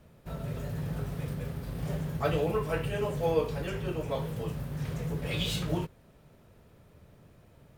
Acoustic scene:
restaurant